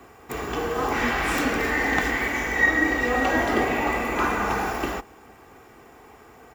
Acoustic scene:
subway station